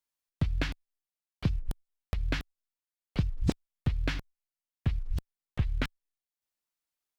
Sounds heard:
scratching (performance technique), musical instrument, music